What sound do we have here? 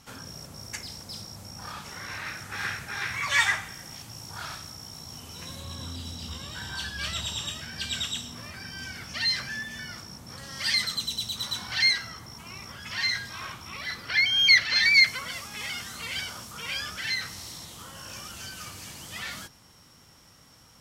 Recorded at the Dallas Zoo. This is in the Bird Valley. The main part of this exhibit contains a large aviary that houses various waterbirds and parrots. In the recording can be heard various macaws, gulls, and spoonbills as well as wild grackles. A zookeeper was cleaning the aviary during the recording.
aviary, cleaning, field-recording, flying, gull, macaw, parrots, spoonbill, valley, water, zoo